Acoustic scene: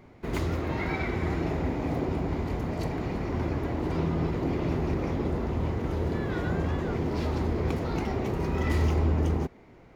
residential area